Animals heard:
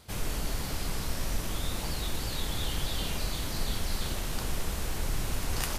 Black-throated Blue Warbler, Ovenbird, Veery